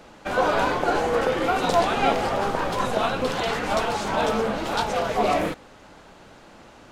crowd ext busy outside metro entrance footsteps shoes scrapes sidewalk movement passing voices and shouts and light traffic Montreal, Canada
busy, Canada, crowd, entrance, ext, metro, Montreal